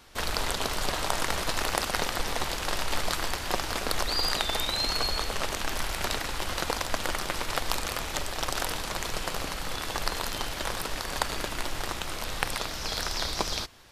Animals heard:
Black-throated Green Warbler, Eastern Wood pewee, Hermit Thrush, Ovenbird